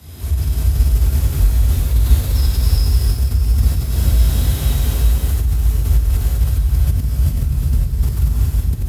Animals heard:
Clark's Nutcracker, Rock Wren, White-crowned Sparrow, unidentified bird